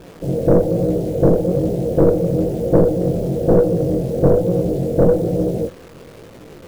STM3 thumper 2
Same as thumper_1 except more mids and some more bass. Sounds closer to the 'boat being hit under water'.
beat, drum, under-water